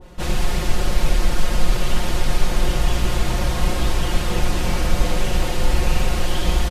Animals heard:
Scarlet Tanager